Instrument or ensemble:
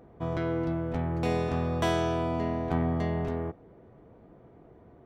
acoustic guitar